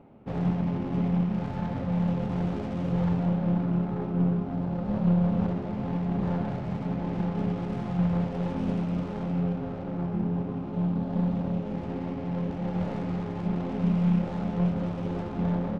LAYERS 017 - MOTORCYCLE DOOM 2-55
LAYERS 017 - MOTORCYCLE DOOM 2 builds further on LAYERS 017 - MOTORCYCLE DOOM. It is this sound mixed with a self created pad sound from the Discovery Pro VST synth with a Detroit like sound but this sound is processed quite heavily afterwards: first mutilation is done with NI Spectral Delay, then some reverb was added (Nomad Blue Verb), and finally some deformation processing was applied form Quad Frohmage. To Spice everything even further some convolution from REVerence was added. The result is a heavy lightly distorted pad sound with a drone like background. Sampled on every key of the keyboard and over 3 minutes long for each sample, so no looping is needed. Please note that the sample numbering for this package starts at number 2 and goes on till 129.
experimental, evolving, drone, multisample, soundscape, artificial